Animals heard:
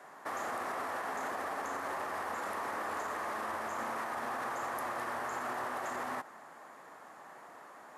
Northern Cardinal